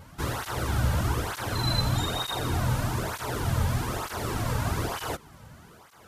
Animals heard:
Black-capped Chickadee